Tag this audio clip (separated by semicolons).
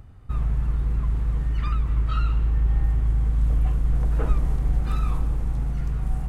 field-recording; harbour; ijmuiden; netherlands; seagulls; ships